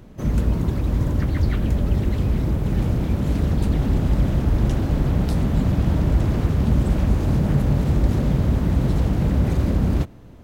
Recording of a flock of fieldfares chattering in a tree. Recorded in otherwise open grassland with the distant noises from a city. MKH60 microphones into Oade FR2-le recorder.
birds, field-recording, birdsong, chatter, fieldfares, fieldfare